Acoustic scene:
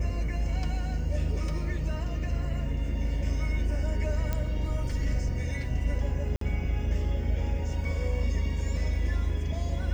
car